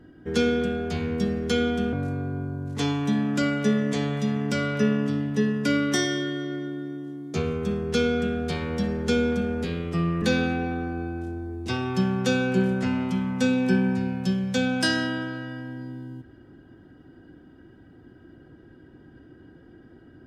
guitar loop 570B 105bpm
loop, guitar, 105bpm